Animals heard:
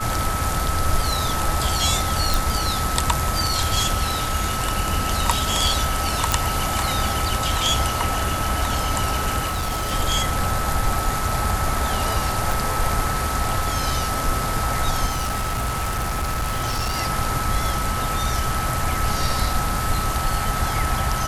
Common Grackle, Gray Catbird